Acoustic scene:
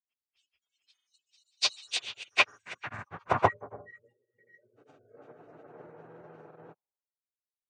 kitchen